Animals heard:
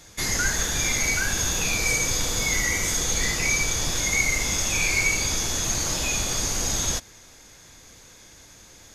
Amazonian Barred-Woodcreeper, Amazonian Motmot, Dull-capped Attila, White-necked Thrush